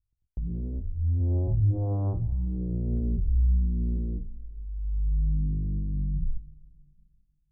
A deep dark bass slide.